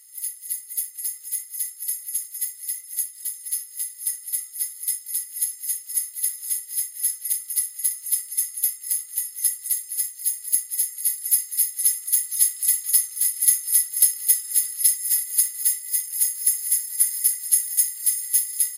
sleigh bells recording.7ST fade
Hand sleigh bells recorded on Tascam DR22.
Fades in and out.